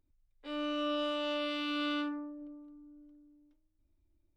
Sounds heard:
bowed string instrument, musical instrument, music